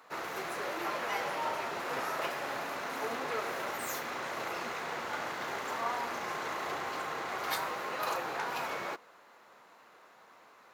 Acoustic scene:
subway